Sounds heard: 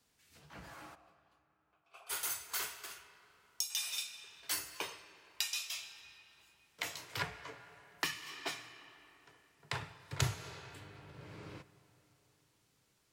cutlery dishes, microwave, wardrobe drawer open close